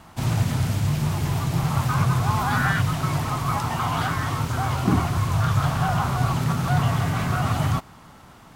Greylag Geese honking, airplane overheading, and some noise of wind on reed and grasses. Sennheiser MKH60 + MKH30 into Shure FP24 and Edirol R09 recorder